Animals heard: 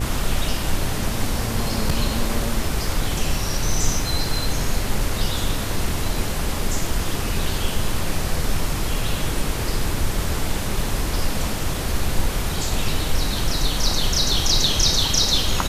Black-throated Green Warbler, Ovenbird